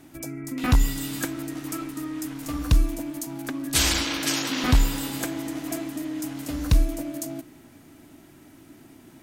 beat combio 8
guitar, explosion sound and beat sampled by Logic
120-bpm, beat